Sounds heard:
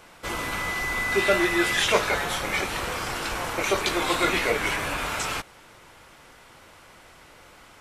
conversation, speech, human voice